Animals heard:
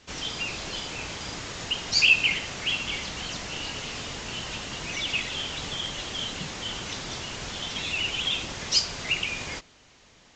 Common Bulbul